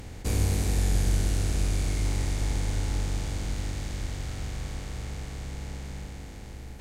ufo-explosion-3
Sounds used in the game "Unknown Invaders".
gun, game, space, ship, alien, galaxy, ufo